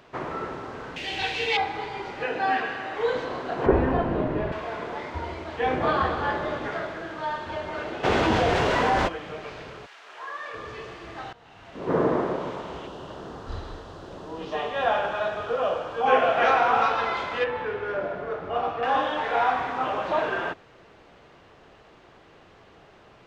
courtyard new years eve 311213
31.12.2013: about 22.30. Voices of my neigbours and sound of fireworks. Courtyard of the old tenement in Wilda district (Poznan, Poland). Gorna Wilda street.
courtyard, field, field-recording, fireworks, poland, voices, wilda